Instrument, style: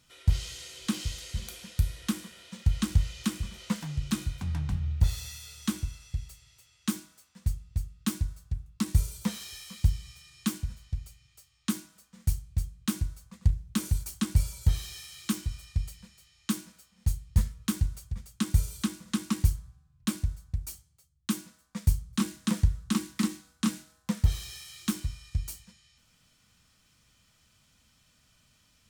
drum kit, funk